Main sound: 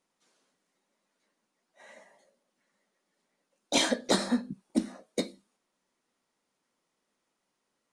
cough